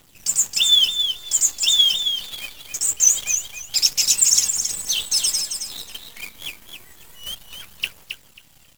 140809 FrybgWb CompostHeap Evening R
A summer evening in a vineyard by the German town of Freyburg on Unstrut.
The recording abounds with natural background noises (wind in trees, birds, insects).
The recorder is located next to a compost heap at the bottom of the vineyard, facing across the valley below.
These are the REAR channels of a 4ch surround recording.
Recording conducted with a Zoom H2, mic's set to 120° dispersion.
summer, field-recording, nature, ambiance, atmosphere, rural, Unstrut, ambient, Freyburg, 4ch, vineyard, surround